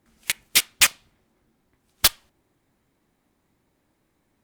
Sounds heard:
tearing